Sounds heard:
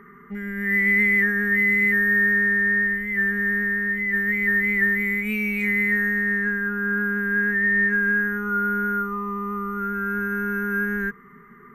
singing, human voice